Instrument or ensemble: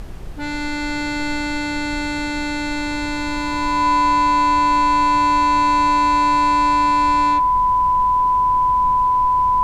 accordion